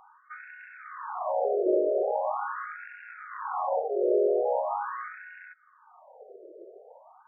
Piandolin chord progression - DETUNED ORIGINAL
Mandolin + reversed Piano Chord Progression Loop
D69-E9sus4-Bminor11-Bminor11 played twice @120bpm detuned to 100bpm
100bpm, chord-progression, chords, Loop, Mandolin, music, Piano, Sample